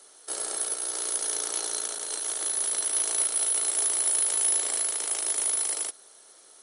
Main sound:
alarm